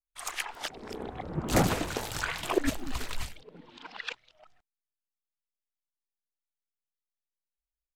Disgusting Gush
A freaky gush effect with reversed water samples. Mainly a test sample.
Note: has markers that say barnacle vomit - not its intention (but can be used as that if you want), as I was sound modding Half Life's barnacle with this sound.
plop, inhuman, bloody, splat, gore, weird, gusher, wet, gushing, soggy